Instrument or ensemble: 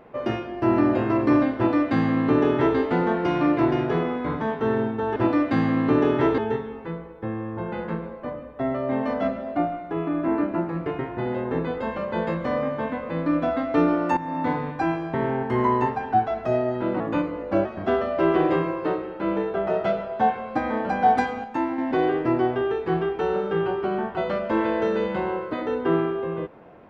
solo piano